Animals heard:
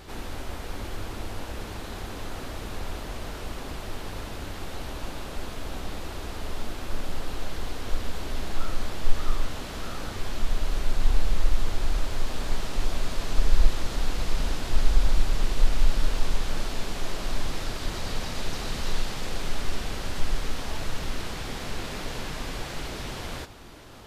American Crow